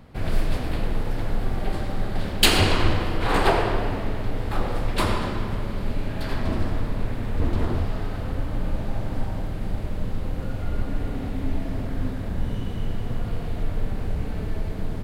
Hallway of University in silence
Hallway of the university silently, only listens the sound of a door that is opened accompanied of a few steps. There are no dialogs.
Interior of Gandía's Universidad Politécnica.
Recorded with headword binaural microphones Soundman OKM
university, noise, field-recording, atmosphere, hallway, background, stereo, ambience, silence, ambient, door, binaural